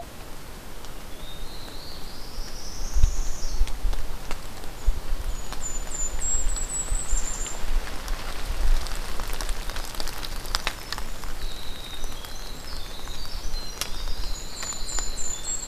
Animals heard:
Black-throated Blue Warbler, Golden-crowned Kinglet, Northern Parula, Winter Wren